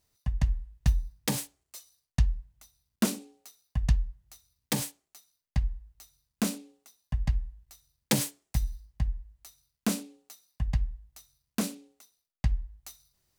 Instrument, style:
drum kit, hiphop